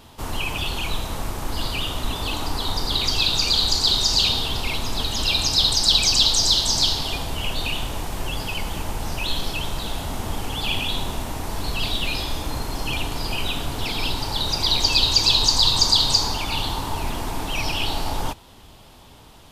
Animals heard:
Black-throated Green Warbler, Ovenbird, Red-eyed Vireo